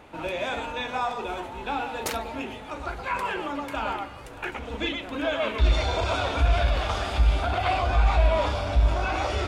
domingo familiar por la educacion 01 - quien mato a gaete
quien mato a gaete - mauricio redoles